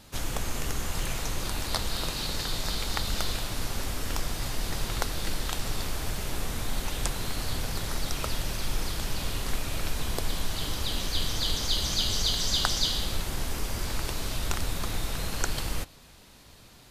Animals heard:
Black-and-white Warbler, Black-throated Blue Warbler, Ovenbird, Red-eyed Vireo